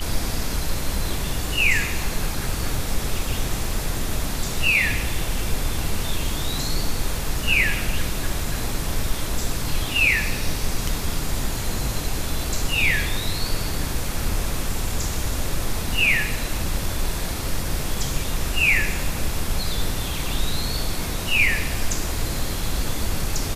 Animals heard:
Black-capped Chickadee, Black-throated Blue Warbler, Eastern Wood pewee, Veery, Winter Wren